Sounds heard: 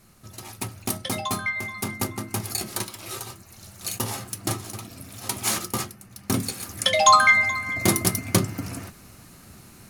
cutlery dishes, phone ringing, running water